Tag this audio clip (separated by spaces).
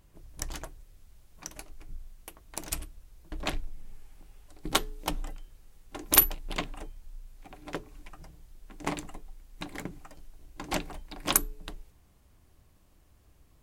door house lock open